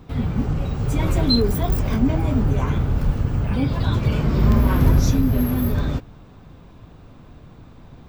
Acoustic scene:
bus